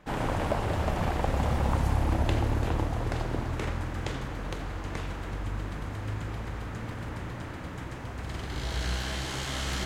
Ambient Ciutat Nit Plasa Mons